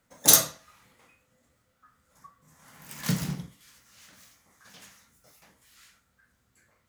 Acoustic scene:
restroom